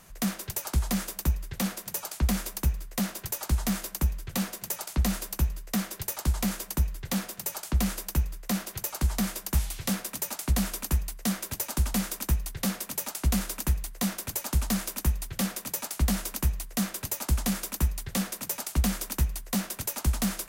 Spyre Break 25
Punchy off-beat break. Made in Bitwig studio.
174bpm, 25, break, dnb, drum, electronic, punchy, sequenced